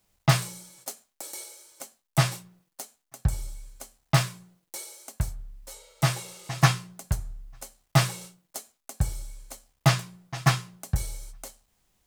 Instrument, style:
drum kit, jazz